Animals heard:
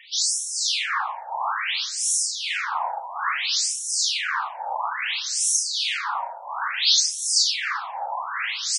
Ovenbird